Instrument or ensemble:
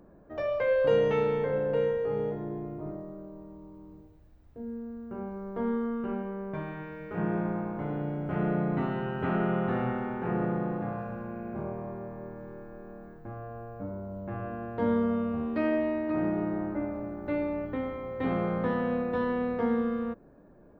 solo piano